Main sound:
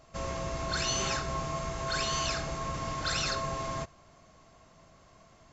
slide rail